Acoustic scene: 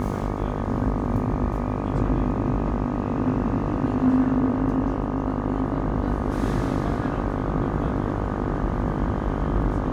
subway